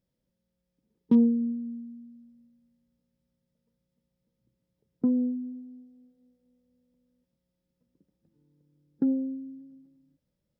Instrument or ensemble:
electric guitar